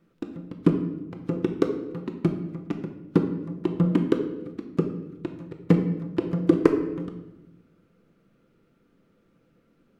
A small section of bongo playing, recorded in studio.